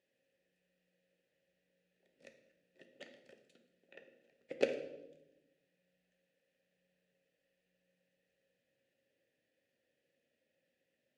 Opening a padlock on a gun box.